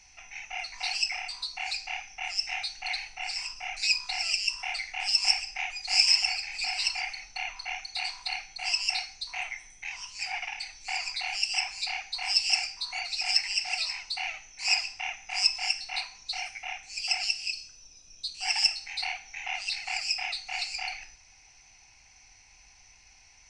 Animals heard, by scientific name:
Boana raniceps, Dendropsophus minutus, Dendropsophus nanus, Pithecopus azureus